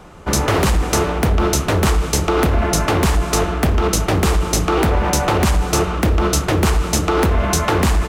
Monster beats - EDM music .
100 bpm.
Synths: Ableton live,Sileth1,Massive